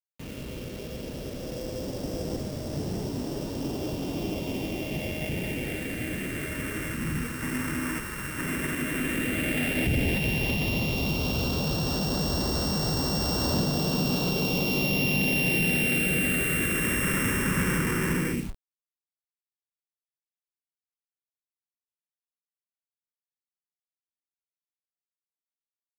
ELECTRONIC-NOISE-filtered-glitch-wall-of-sound06
While outputting a file of sound effects, I ended up with a severely corrupted file. Playback results include incessant shrieking and slight pitch alterations. To create more variety, I used a lowpass filter and long reverb.
block, brown-noise, digital, distortion, electro, electronic, experimental, filter, glitch, lo-fi, noise, overdrive, overdriven, pink-noise, processed, reverb, saturated, saturation, sweep, white-noise